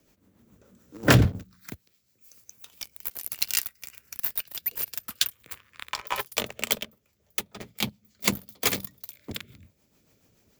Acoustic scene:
car